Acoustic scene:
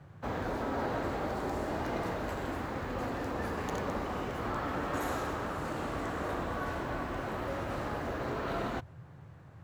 crowded indoor